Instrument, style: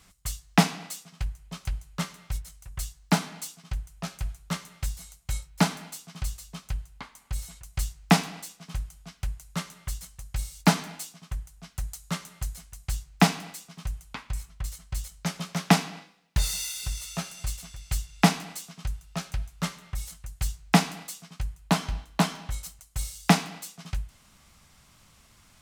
drum kit, funk